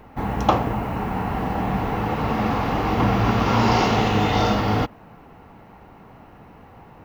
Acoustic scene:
residential area